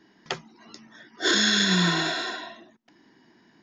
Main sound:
sigh